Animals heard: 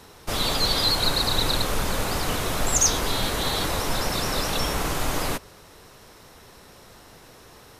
Green-tailed Towhee, Mountain Chickadee, Yellow-rumped Warbler